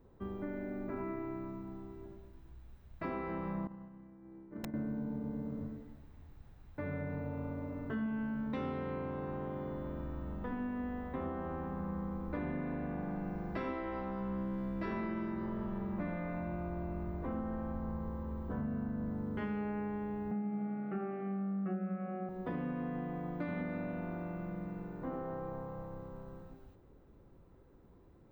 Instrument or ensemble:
solo piano